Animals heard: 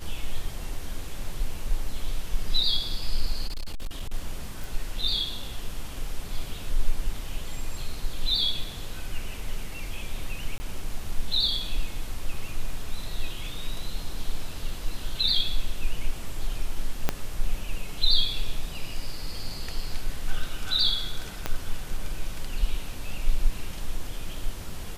American Crow, American Robin, Blue-headed Vireo, Cedar Waxwing, Eastern Wood pewee, Ovenbird, Pine Warbler